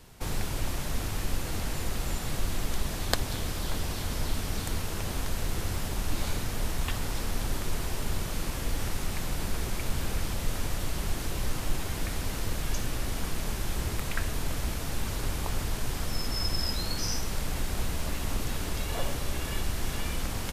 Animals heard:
Black-throated Green Warbler, Golden-crowned Kinglet, Ovenbird, Red-breasted Nuthatch